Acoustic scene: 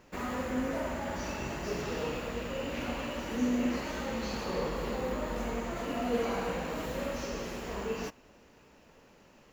subway station